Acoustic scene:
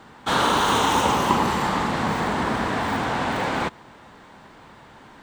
street